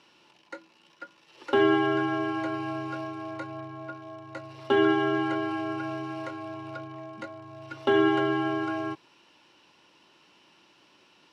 This is an old (pre-1950) Junghans wall-mounted clock. This clip is the clock chiming (or striking). Recorded in living room.